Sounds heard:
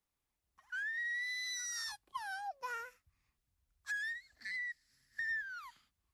singing, human voice